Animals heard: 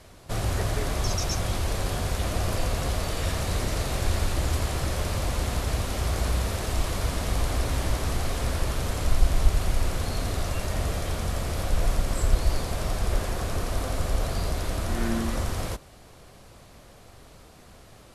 Eastern Phoebe, unidentified bird